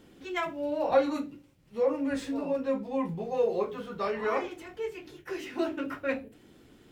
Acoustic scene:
elevator